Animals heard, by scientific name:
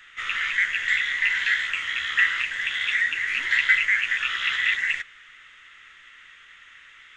Boana bischoffi, Leptodactylus latrans, Scinax perereca, Sphaenorhynchus surdus